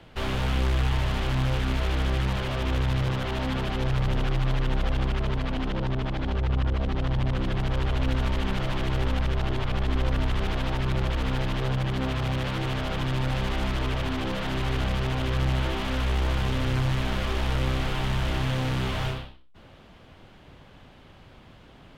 A dynamic gong. Created using the Venom Audio Synthesizer. Recorded and processed with Sony Sound Forge 10.
Techniques used:
-Analog subtractive sound synthesis
-Signal processing